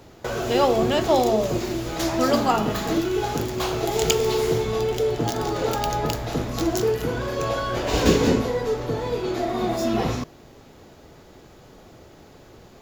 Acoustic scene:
cafe